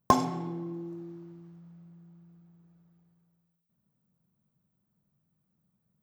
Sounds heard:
percussion, musical instrument, music